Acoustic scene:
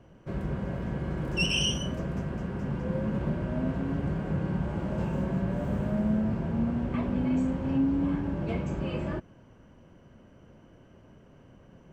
subway